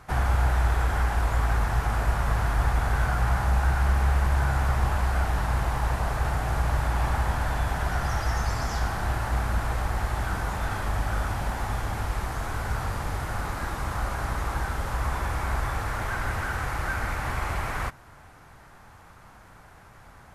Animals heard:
American Crow, Chestnut-sided Warbler